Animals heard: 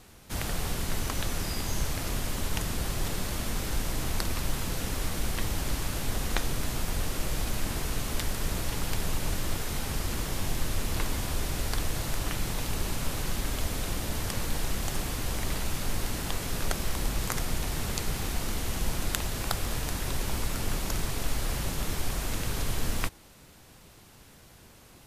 Black-throated Green Warbler